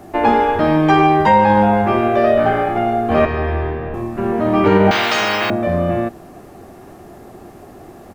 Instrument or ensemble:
solo piano